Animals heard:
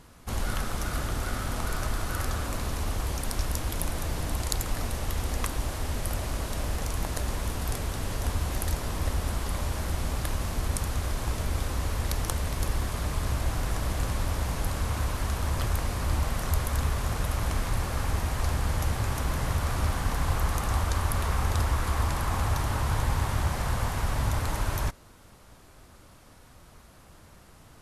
American Crow